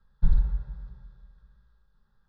Kick Of God Bed 030
drum, god, home, kick, kit, pack, record, trash